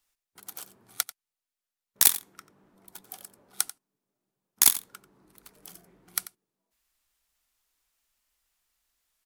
Analog Camera Shutter
An audio recording of an analog camera